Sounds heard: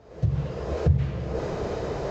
footsteps